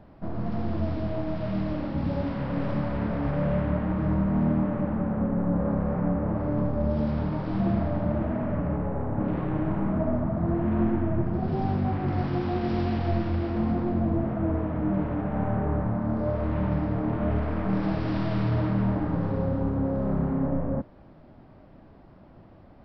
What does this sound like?
original sound is taken from a well known analog synth and is heavily processed with granular-fx, bit-reduction, reverb, filtering, pitch-shifting and other effects...